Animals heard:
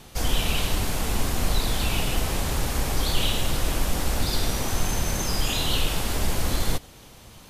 Black-throated Green Warbler, Hermit Thrush, Red-eyed Vireo